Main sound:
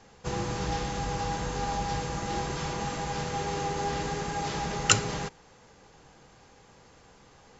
valve